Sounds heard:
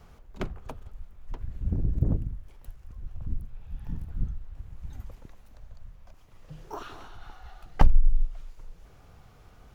wind, car, motor vehicle (road), vehicle